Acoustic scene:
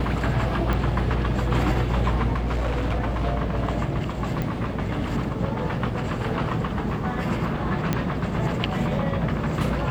crowded indoor